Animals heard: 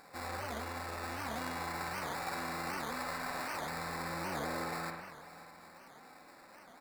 American Goldfinch